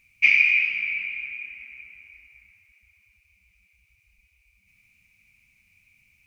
Monofrosch mit Hall
Made with a percussion-instrument called 'Holzfrosch', a Guiro-like frog. With lots of (mono-)reverb.
Instrument, Percussion, Small, Wooden